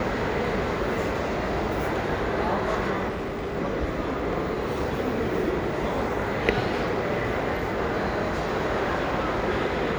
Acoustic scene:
crowded indoor